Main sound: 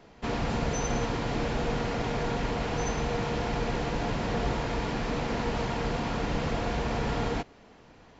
fan